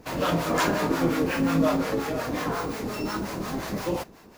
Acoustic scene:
crowded indoor